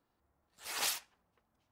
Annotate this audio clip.
ripping paper
intermediate, class, sound